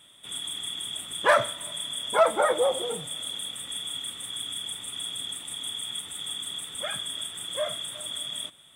20160719 barking.night.56
Medium-sized dogs barking from various distances and angles. Crickets in background. Recorded near Madrigal de la Vera (Cáceres Province, Spain) using Audiotechnica BP4025 > Shure FP24 preamp > Tascam DR-60D MkII recorder.
barking, country, dogs, farm, field-recording, nature, night, summer